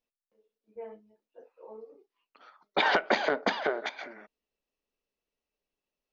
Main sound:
cough